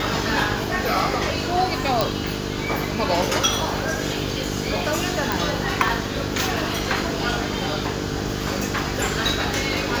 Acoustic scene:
crowded indoor